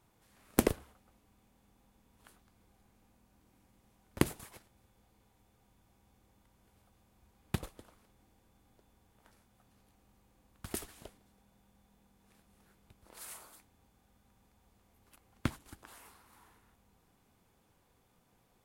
body falls
Some thumps and thuds with a little bit of slide. Boxing targets getting smacked together.
Recorded with h4n, editing with Adobe Audition CC 2014